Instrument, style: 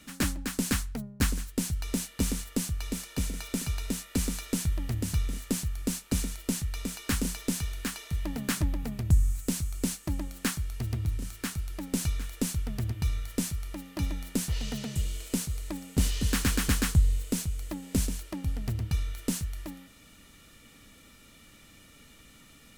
drum kit, latin